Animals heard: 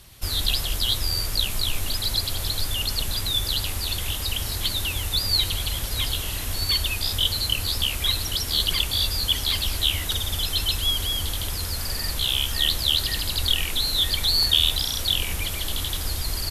Erckel's Francolin, Eurasian Skylark